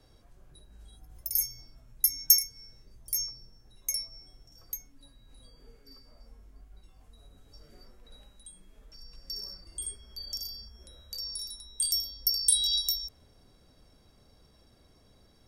one in a series of recordings taken at a hardware store in palo alto.